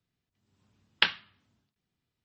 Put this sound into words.
12. Golpe Palo (4)
Golpe, Madrazo, Palo